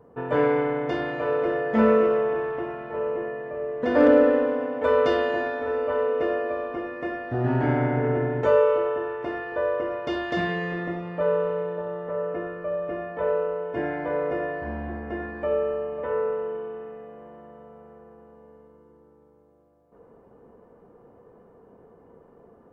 Melodic piano released as part of an EP.